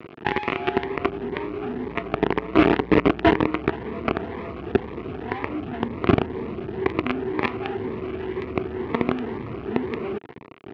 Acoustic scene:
bus